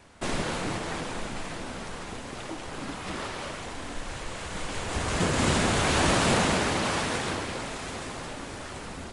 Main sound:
waves